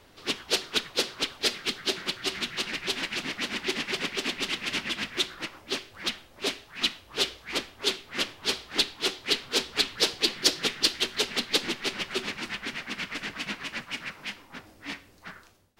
Whoosh Swish Helicopter 01
whoosh, swish